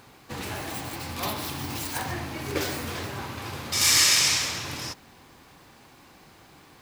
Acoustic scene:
restaurant